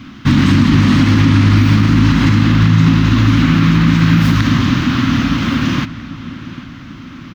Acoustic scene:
residential area